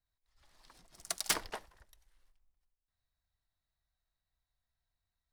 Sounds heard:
crack, wood